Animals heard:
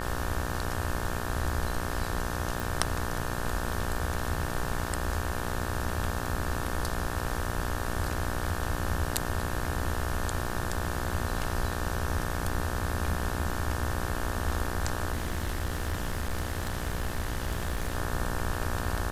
Black-throated Blue Warbler